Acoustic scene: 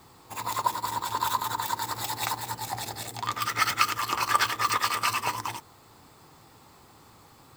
restroom